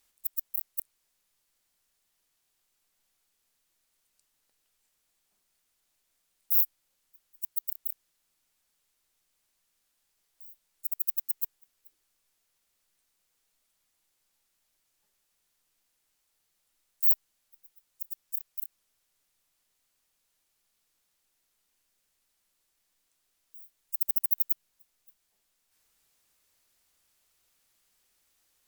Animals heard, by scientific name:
Poecilimon antalyaensis